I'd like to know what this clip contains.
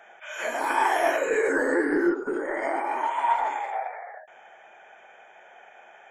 Zombie Growl (Short)
This is a copy of my first uploaded sound, "Zombie Growl" except this version gets rid of the gasp or moan or whatever you wanna call it from the beginning of the track.
beast, creature, creepy, dead, evil, gasp, gasping, ghoul, groan, growl, growling, horror, moan, monster, roar, scary, snarl, snarling, undead, voice, zombie